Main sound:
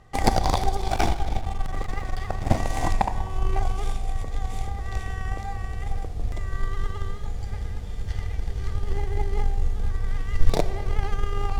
mosquito